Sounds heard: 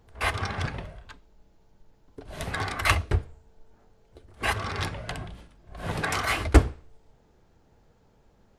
drawer open or close, domestic sounds and home sounds